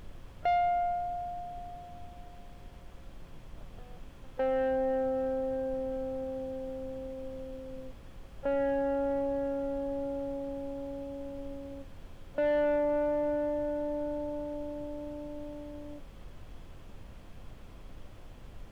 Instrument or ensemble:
electric guitar